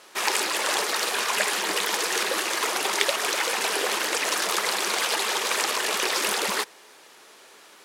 Creek in Glacier Park, Montana, USA